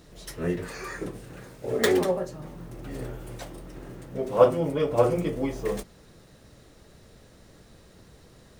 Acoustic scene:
elevator